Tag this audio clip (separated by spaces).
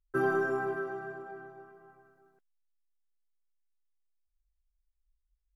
congratulations finish game happy video-game win yay